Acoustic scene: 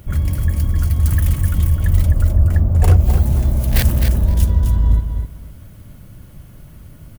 car